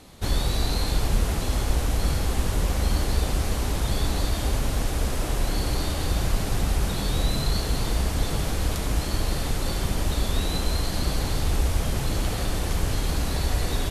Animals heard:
American Goldfinch, Eastern Wood-Pewee